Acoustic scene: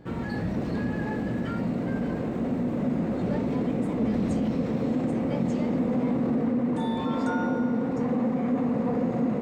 subway